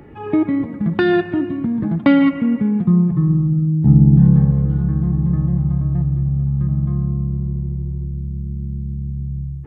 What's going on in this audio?
Smooth Guitar Solo Lick
Short 'outro' guitar lick.